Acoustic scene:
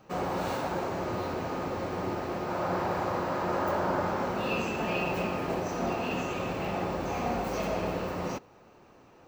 subway station